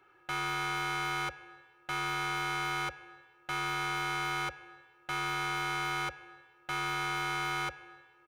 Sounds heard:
siren, alarm